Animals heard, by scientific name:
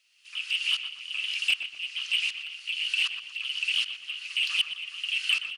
Boana faber, Physalaemus cuvieri, Sphaenorhynchus surdus